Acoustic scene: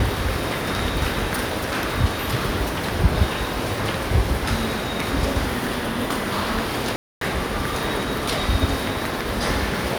subway station